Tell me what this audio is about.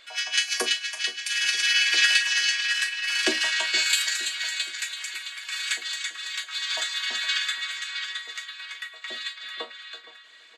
guitar and vocoder
guitar passed through a vocoder with delay
guitar, chords, vocoder